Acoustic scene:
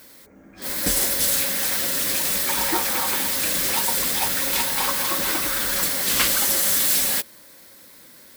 kitchen